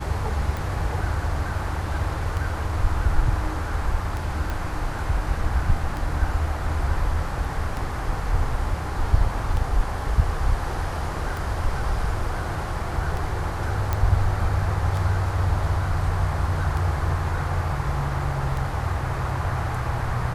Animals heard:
American Crow